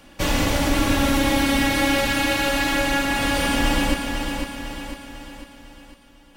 Freed-back - 13
Noisy effects made from speaker-mic feedback. Specifically, putting a mic into a tincan, and moving the speakers around it.